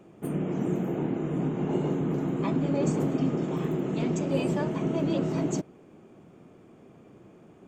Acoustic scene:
subway